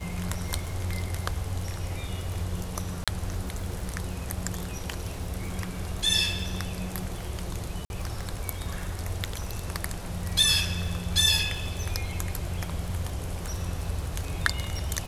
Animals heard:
Blue Jay, Wood Thrush